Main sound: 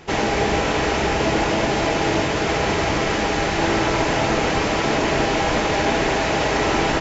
fan